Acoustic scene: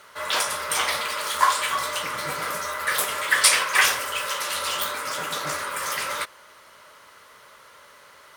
restroom